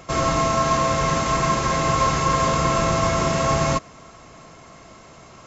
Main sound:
valve